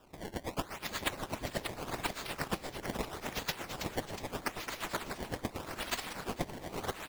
Jerusalema 124 bpm - Shaker - 4 bars
This is part of a set of drums and percussion recordings and loops.
Shaker rhythm loop.
I felt like making my own recording of the drums on the song Jerusalema by Master KG.
rhythm, loop